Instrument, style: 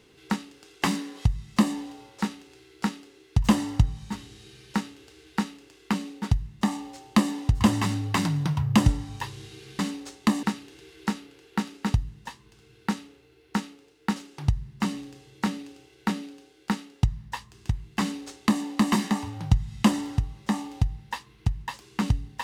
drum kit, rock